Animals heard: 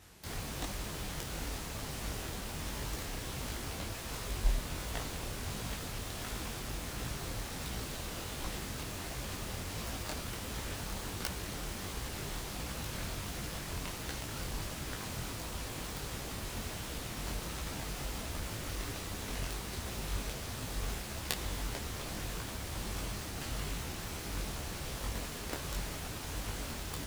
Black-throated Green Warbler